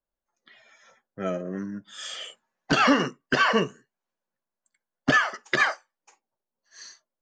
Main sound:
cough